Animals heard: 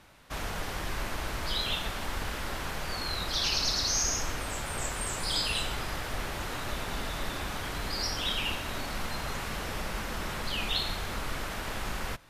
Black-throated Blue Warbler, Blackburnian Warbler, Red-eyed Vireo